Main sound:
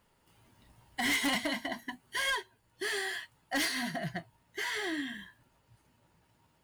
laughter